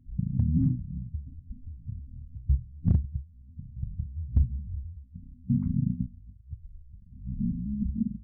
Intensive Hunger Moans & Deep-Pitched Grumbles of My Stomach
Ooooooouuuuugh!!! My stomach is now becoming monstrous, and more intensive because I was now waiting for 225 hours to eat, and I'm feeling even more hungrier than I already am!
sound, growling, moans, starvation, rumbles, borborygmi, grumbles, females, roar, stomach, roaring, sounds, belly, starving, borborygmus, rumbling, hungry, recording, moan, growls, tummy, grumble, moaning, soundeffect, rumble, growl, humans, grumbling, roars